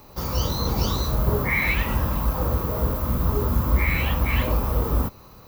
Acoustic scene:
park